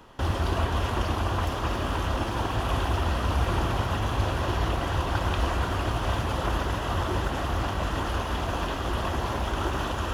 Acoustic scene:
park